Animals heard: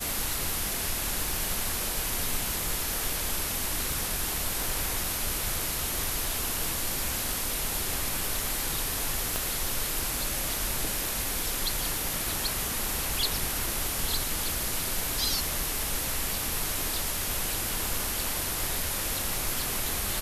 Hawaii Amakihi, House Finch